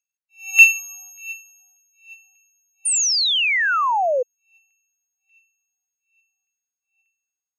A fairly simple faded note.